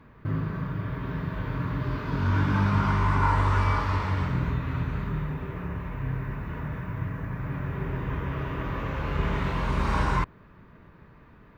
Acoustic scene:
street